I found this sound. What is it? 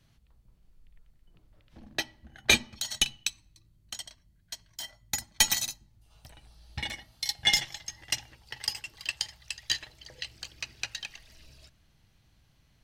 Dishes I moved around in the sink and against eachother. Some water and wet sounds too.
Recorded with Sony TCD D10 PRO II & Sennheiser MD21U.